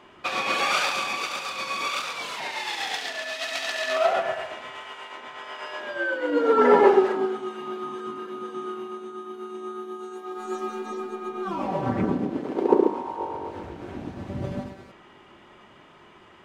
ESERBEZE Granular scape 34
16.This sample is part of the "ESERBEZE Granular scape pack 3" sample pack. 4 minutes of weird granular space ambiance. Another from outer space.
granular, soundscape, electronic, effect, reaktor, drone, space